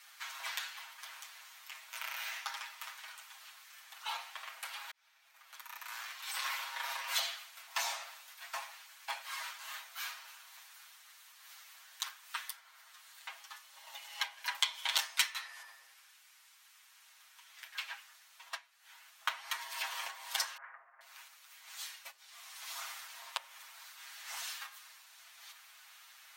recorded in a house in Austria steps and doors cracking